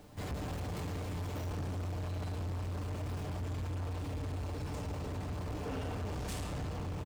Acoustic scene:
subway station